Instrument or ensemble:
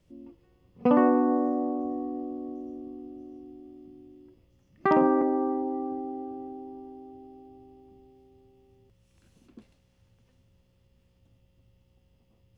electric guitar